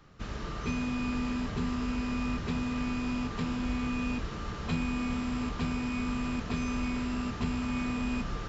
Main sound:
slide rail